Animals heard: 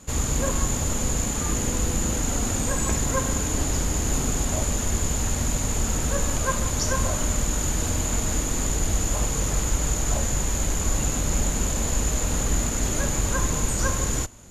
Blue-gray Tanager, Rufous-capped Warbler